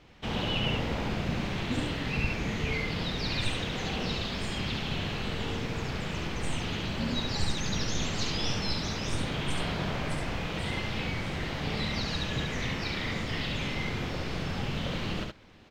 morning-birds short05
Recording taken in November 2011, at a inn in Ilha Grande, Rio de Janeiro, Brazil. Birds singing, recorded from the window of the room where I stayed, using a Zoom H4n portable recorder.
field-recording, birds, ilha-grande, morning, rio-de-janeiro, brazil, bird